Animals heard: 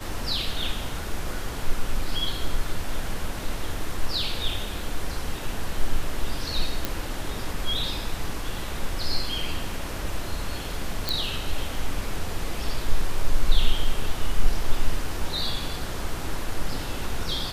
Black-throated Green Warbler, Blue-headed Vireo, Red-eyed Vireo